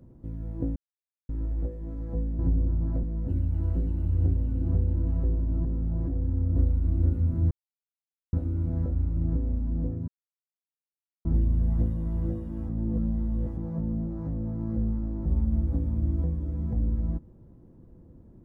atmospheric-loop
atmosphere, dream